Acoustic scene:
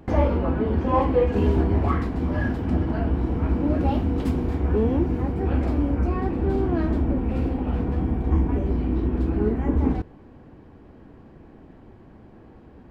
subway